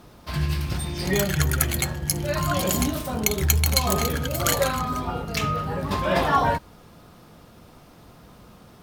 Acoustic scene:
crowded indoor